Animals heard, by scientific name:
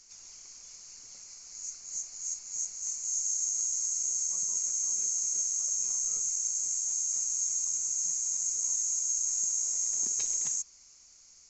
Tibicina haematodes